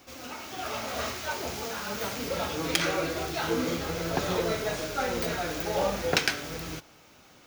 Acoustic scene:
restaurant